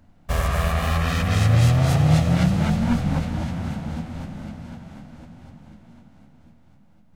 Cinematic Tension Build Up. action atmosphere daunting effect film flashback future granular movie murder night processed sci-fi shock shocked sound suspense tension
Album: Cinematic Sounds
daunting, movie, murder, noise, shocked